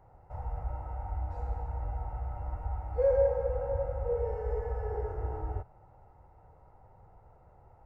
Free drone. Recorded using homemade contact microphones. The OS-XX Samples consist of different recordings of fans, fridges, espressomachines, etc. The sounds are pretty raw, I added reverb, and cut some sub. I can, on request hand out the raw recordings. Enjoy.